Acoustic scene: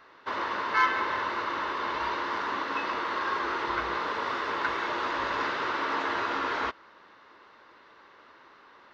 street